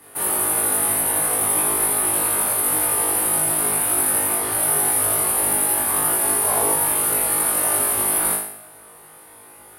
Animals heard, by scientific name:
Tettigonia viridissima